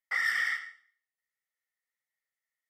some screech sound.
glitch, piercing, lo-fi, electronic, noise, harsh, screeching